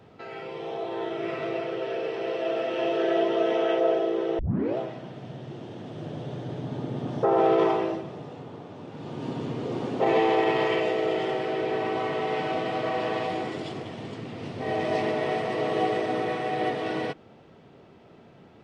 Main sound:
train